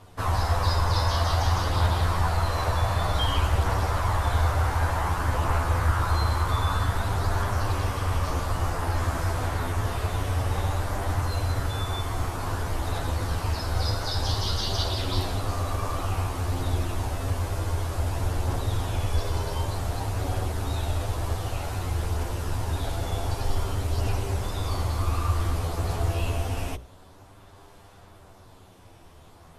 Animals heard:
American Goldfinch, Black-capped Chickadee, Great Crested Flycatcher, Northern Waterthrush, Yellow-throated Vireo, unidentified bird